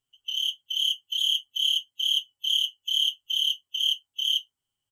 Wasn't going to happen at first, but God blessed me with getting to record crickets fairly close to my Samson C03U microphone. By the way, they were in the basement of my house.